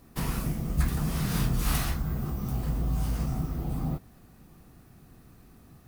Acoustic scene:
elevator